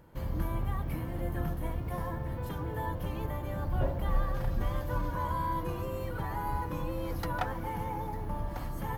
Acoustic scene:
car